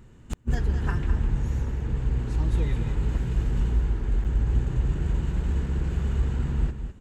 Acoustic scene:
car